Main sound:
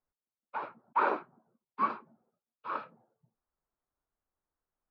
sniff